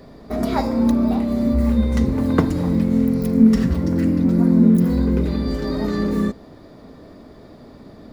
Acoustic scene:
crowded indoor